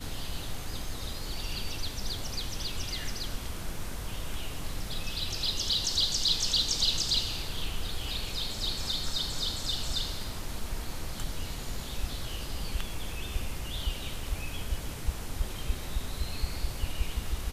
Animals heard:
Black-throated Blue Warbler, Eastern Wood pewee, Ovenbird, Red-eyed Vireo, Ruffed Grouse, Scarlet Tanager